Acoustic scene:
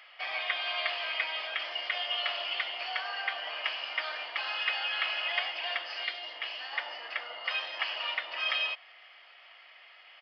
car